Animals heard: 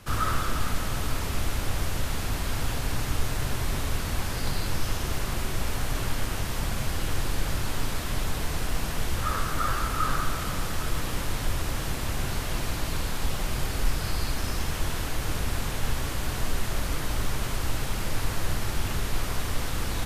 American Crow, Black-throated Blue Warbler, Ovenbird